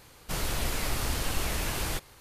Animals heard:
American Robin